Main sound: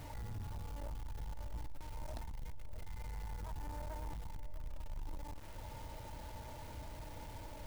mosquito